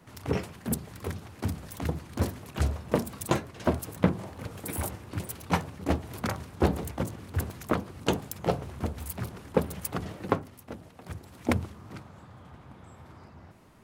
Running On Boardwalk
recorded on a Sony PCM D50
xy pattern